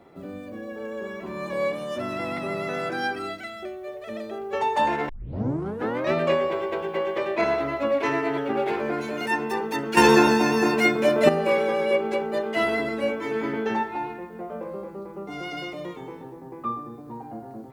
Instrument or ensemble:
accompanied violin